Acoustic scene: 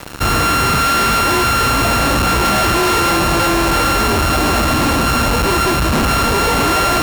park